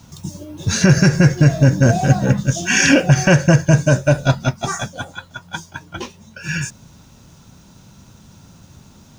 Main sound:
laughter